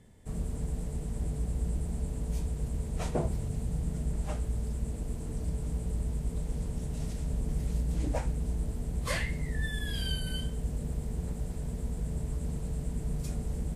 Squirrels, birds and lizards battle for territory and bragging rights on my patio.
bark, chirp, field-recording, squirrel